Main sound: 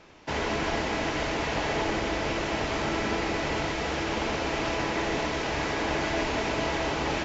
fan